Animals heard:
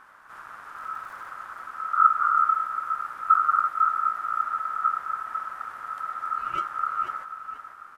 Canada Goose